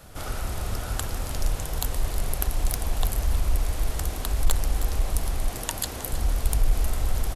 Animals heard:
American Crow